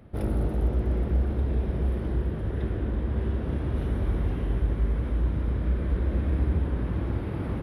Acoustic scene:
street